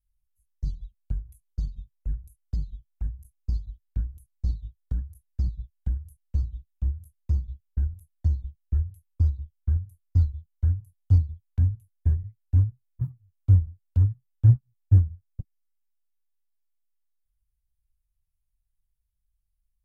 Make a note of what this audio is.
minimal-fullrange
One full octave of a messed up bass synth thing. Used LFO and a low-pass filter.
lfo, tech, loop, minimal, bass, synth